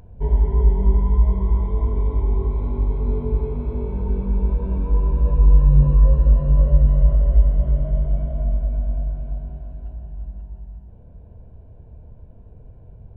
deep china pad 01
re-edit of this sound::
ran it through fl studio. pitched it down 2 octaves, oviously faded the in and out, put a phaser & flanger on it, filtered it, and 2 delays at different times.
alien, dark, deep, evil, horror, sci-fi, sinister, space, spooky, suspense